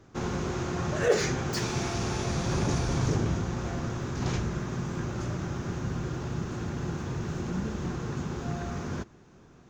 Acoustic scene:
subway